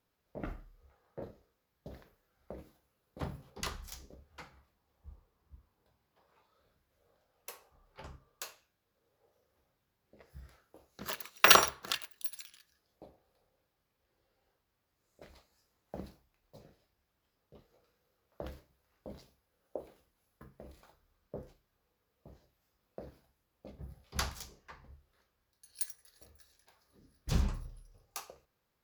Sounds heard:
door open close, footsteps, keychain, light switch